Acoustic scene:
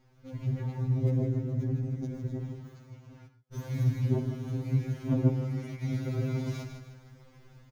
residential area